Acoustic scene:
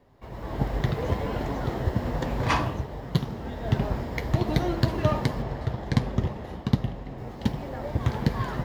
park